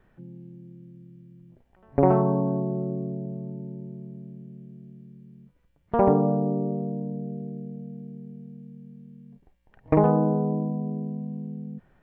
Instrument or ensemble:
electric guitar